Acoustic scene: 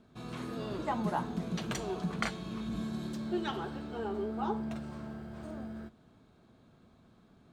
restaurant